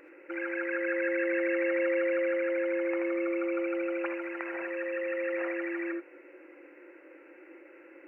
Jamming signal in short wave as heard in a Kenwood TS-950sdx receiver - USB mode / 2,7 KHz. BW.
Communications, Jamming, Short-Wave, Radio, Signal